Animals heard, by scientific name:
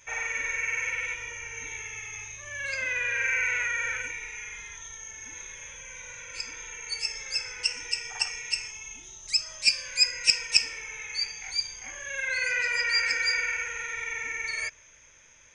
Boana raniceps, Dendropsophus minutus, Leptodactylus labyrinthicus, Phyllomedusa sauvagii, Physalaemus albonotatus